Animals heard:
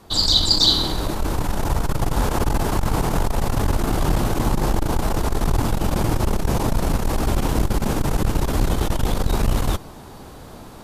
Ovenbird, Purple Finch